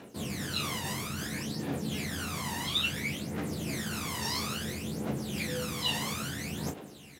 Arizona Air
Recorded south of Tucson birds sound of the desert. Recorded on a Zoom H2
spring, nature, desert, field-recording, birds